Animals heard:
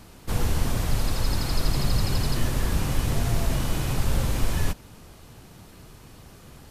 Dark-eyed Junco, Red-breasted Nuthatch